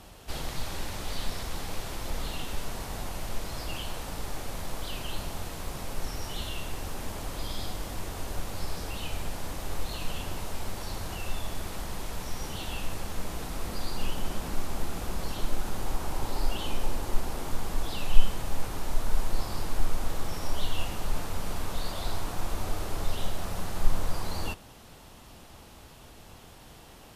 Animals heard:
Ovenbird, Red-eyed Vireo